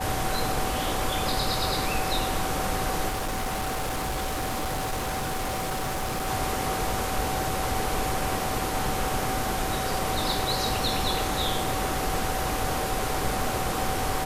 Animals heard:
Fox Sparrow